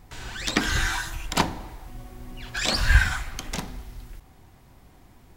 I recorded this sound back in 2002. Hydraulic from a door opening and closing.